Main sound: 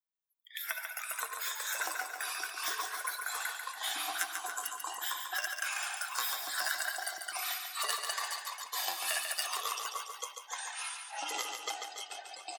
laughter